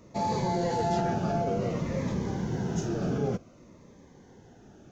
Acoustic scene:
subway